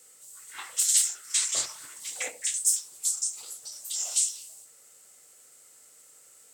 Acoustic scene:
restroom